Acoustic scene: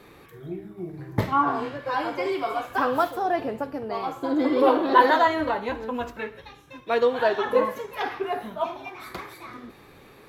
crowded indoor